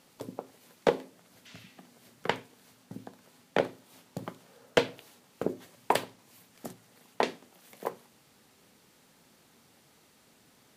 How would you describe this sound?
Pasos en madera
By, Steps, Wooden